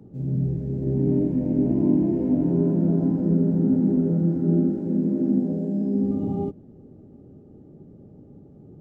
Choral-style non-vocal lament. Ideal for wistful interlude or transition backgroung soundscape
Ambience, Choral, Chorus, Cinematic, Consoling, Film, Free, Hymn, Lament, Meditation, Mindful, Mournful, Movie, Soundscape, Spiritual, Wistful, Yearning